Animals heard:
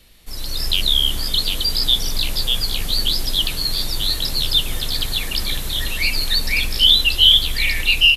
Eurasian Skylark, Red-billed Leiothrix